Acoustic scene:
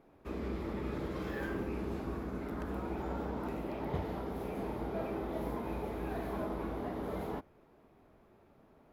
crowded indoor